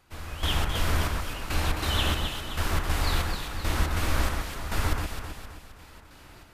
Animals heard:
Red-eyed Vireo, Scarlet Tanager